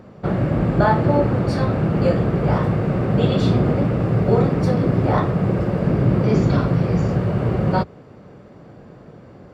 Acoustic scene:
subway